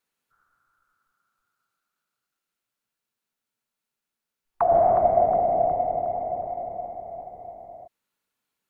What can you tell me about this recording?
Sonar pings assorted
A series of sonar pings at various pitches
ping, sonar, synth